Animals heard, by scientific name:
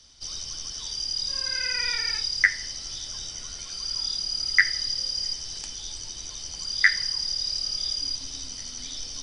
Physalaemus albonotatus, Pithecopus azureus